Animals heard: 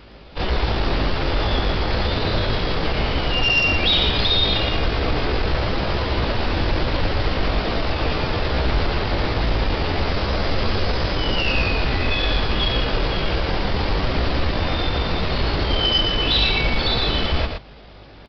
Hermit Thrush, Orange-crowned Warbler